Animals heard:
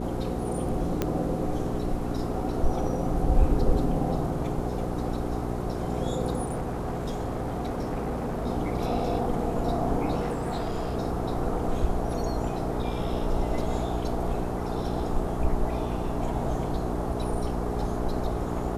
Brown-headed Cowbird, Common Grackle, Red-winged Blackbird, unidentified bird